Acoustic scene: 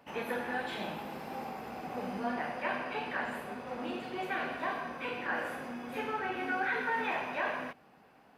subway station